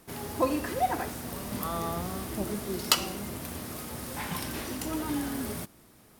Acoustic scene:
restaurant